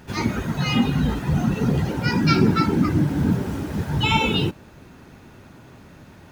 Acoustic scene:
residential area